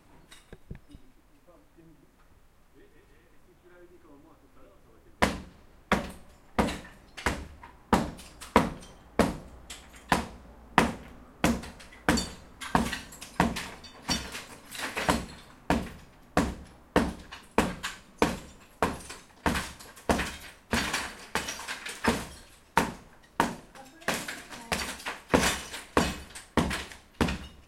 masse demolition gp
man hitting a wall with a sledge wave stereo ,48kHz ,16bits,recorded with H4N zoom with internal mics and home made softy
field, outside, recording